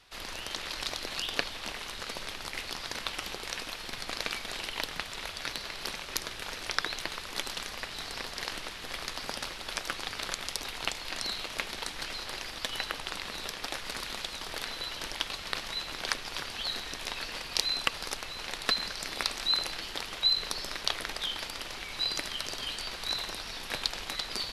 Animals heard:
Iiwi